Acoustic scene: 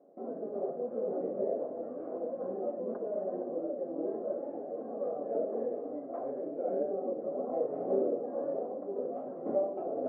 restaurant